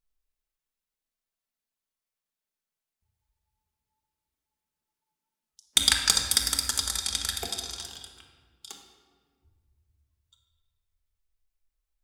$ DICE - multiple rolls
Rolled a couple of dice in my upstairs bathroom's ceramic sink. Nice reflections, depending on your scene.
ceramic, dice, roll